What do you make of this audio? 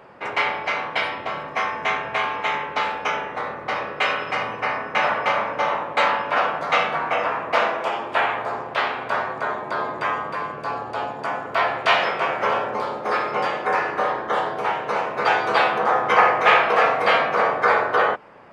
Ambiente - golpes de obra 2
Environment from workers arranging things...
MONO reccorded with Sennheiser 416
beats, workers